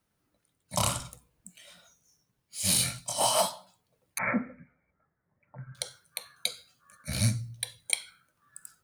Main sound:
throat clearing